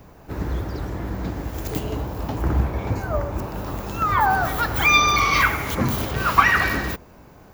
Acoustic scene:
residential area